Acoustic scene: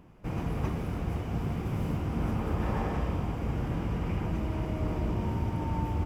subway